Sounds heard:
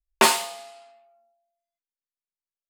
snare drum, drum, percussion, musical instrument, music